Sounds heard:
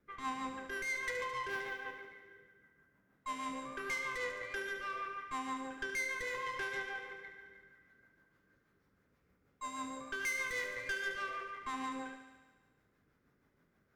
phone ringing